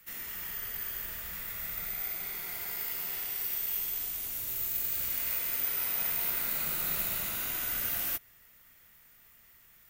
Phaser Effect 001
audacity, Effect, Phaser